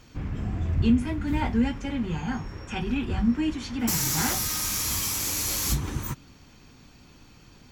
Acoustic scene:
bus